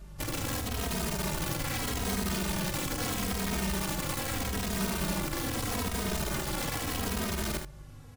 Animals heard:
unidentified bird